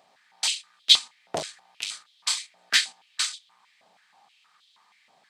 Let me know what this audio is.
recording of a beat from a thomas organ, recorded with an old RCA ribbon Mic to DAT. sampled and looped with a k2000
acoustic, analog, beat, loop